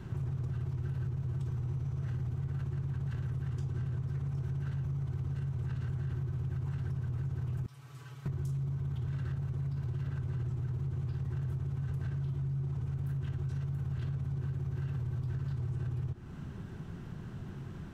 Mitsubishi Pajero idle in Moscow traffic, exhaust, rear perspective - including some water drain running under the car.